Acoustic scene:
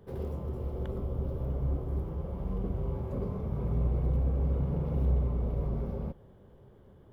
bus